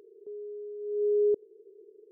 AUDEMAR Emma Devoir2-warming
For this song, I have used differents heartz to created a noise similar to an alarm. It's a disorderly noise that increase little to little to create an effect of fear.
ear, warming, noise